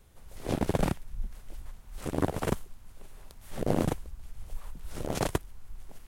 Tried to keep the steps separate in case any one needed to edit them...!